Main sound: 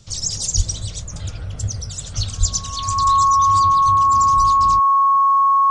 truck